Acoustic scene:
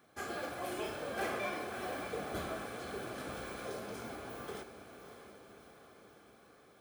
cafe